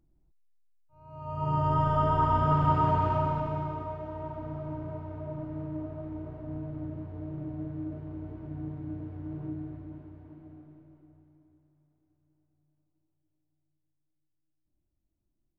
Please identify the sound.
A human voice over a deep rumbling string chord. A low boom - part of my Strange and Sci-fi pack which aims to provide sounds for use as backgrounds to music, film, animation, or even games.
ambience, atmosphere, blast, boom, city, dark, drum, electro, music, percussion, processed, rumble, sci-fi, space, synth